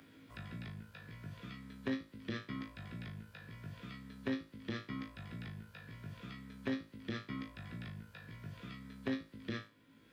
FunkBass GrooveLo0p G#m 11
Funk Bass Groove | Fender Jazz Bass
Bass-Groove, Drums, Ableton-Bass, Bass, Jazz-Bass, Soul, Bass-Sample, Funk, Bass-Samples, Beat, Fender-PBass, Fender-Jazz-Bass, Compressor, Hip-Hop, New-Bass, Fretless, Synth-Loop, Ableton-Loop, Synth-Bass, Bass-Loop, Funk-Bass, Funky-Bass-Loop, Loop-Bass, Groove, Bass-Recording, Logic-Loop